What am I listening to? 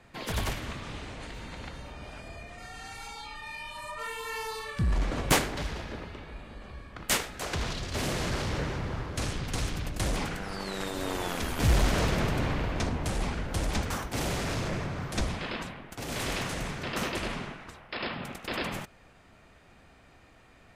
warning! loud! I am not held responsible for any speaker damage that you may face. This sound is a bit longer, and has no scream in it! But it does have a few sirens, and some crickets as background. Check it out at your own risk!